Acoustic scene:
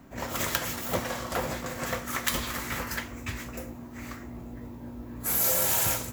kitchen